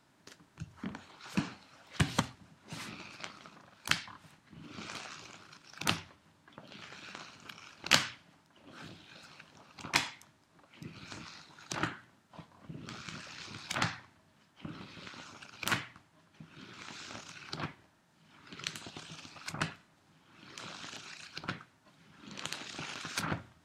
sound from opening and closing a book
sound from a book opening and closing